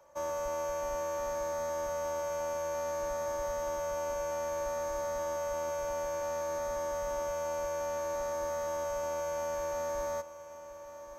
Laser sustained
A simple filtered sawtooth wave that sounds like a laser beam! Check out my updated and better version of this sound here
laser, noise, synthesized